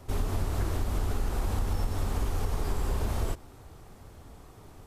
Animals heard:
Golden-crowned Kinglet